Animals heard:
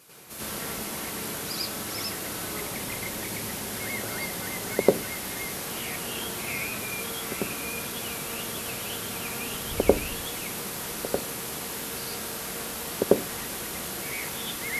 Chinese Hwamei, Hawaii Amakihi